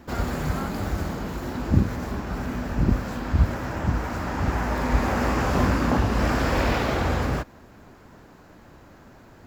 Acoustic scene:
street